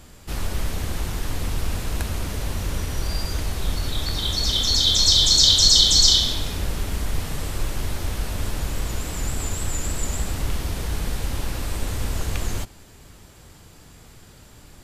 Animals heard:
Black-and-white Warbler, Black-throated Green Warbler, Ovenbird